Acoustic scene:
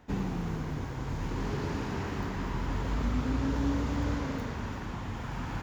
street